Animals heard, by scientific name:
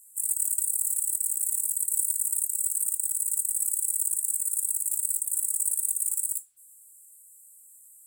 Calliphona koenigi